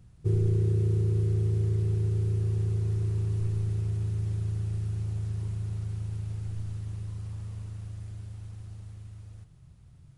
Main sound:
piano